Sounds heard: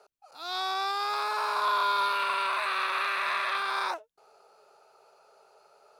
screaming, human voice